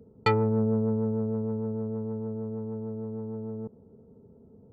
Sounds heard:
organ, keyboard (musical), musical instrument, music